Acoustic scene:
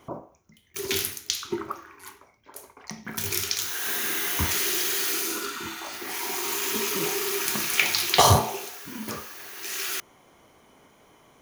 restroom